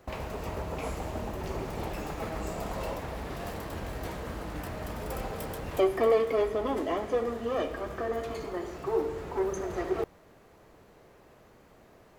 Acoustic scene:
subway station